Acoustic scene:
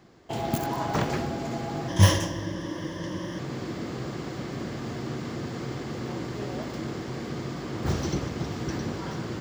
subway